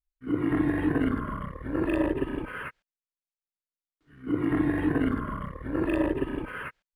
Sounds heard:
wild animals, animal